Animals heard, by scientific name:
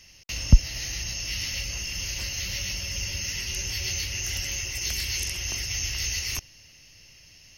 Pterophylla camellifolia